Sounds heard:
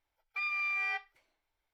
wind instrument and woodwind instrument, musical instrument, music